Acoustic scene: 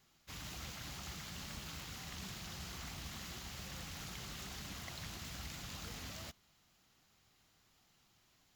park